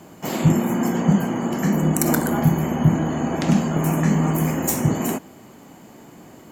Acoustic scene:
cafe